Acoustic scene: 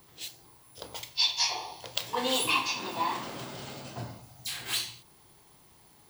elevator